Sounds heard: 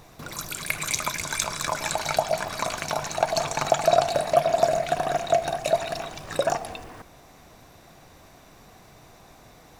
liquid